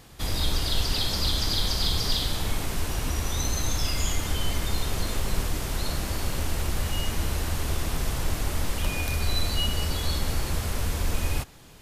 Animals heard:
Black-throated Green Warbler, Eastern Wood pewee, Hermit Thrush, Ovenbird, Red-eyed Vireo